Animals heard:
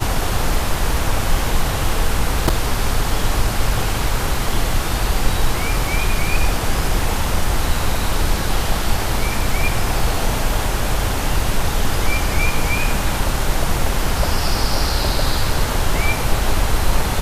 Pine Warbler, Tufted Titmouse, Winter Wren